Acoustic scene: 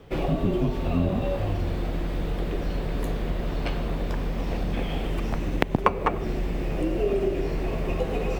restaurant